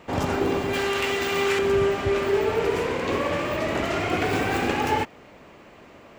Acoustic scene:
subway station